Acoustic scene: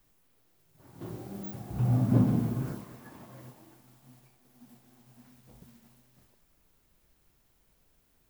elevator